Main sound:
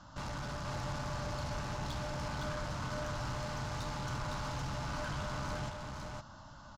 pump